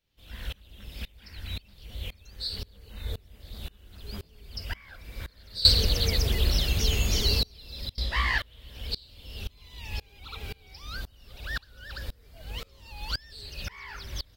Field Marbaek
The area of Marbaek is situated s.th. like 10 miles north of Esbjerg on the westcoast of Denmark. There is a brilliant beach there, forests, heathland and some fields. On the later I did this recording, using 2 Sennheiser MKH40 microphones into an Oade FR2-le recorder early one morning in May 2010.
field-recording, denmark, spring, field